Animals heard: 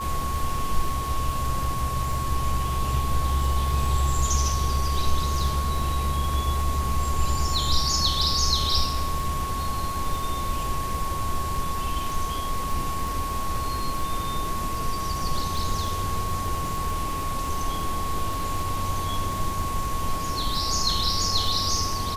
Black-capped Chickadee, Chestnut-sided Warbler, Common Yellowthroat